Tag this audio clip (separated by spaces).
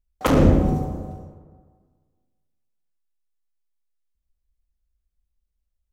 hydraulic machine machinery mech pneumatic robot